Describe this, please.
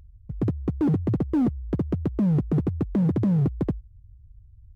ARP 2600 Nervous Kicks
Samples recorded from an ARP 2600 synth.
More Infos: